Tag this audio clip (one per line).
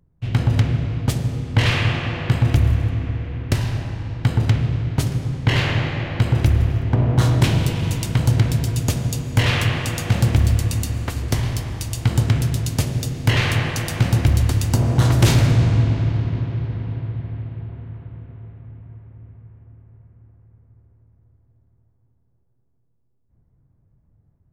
drums
kong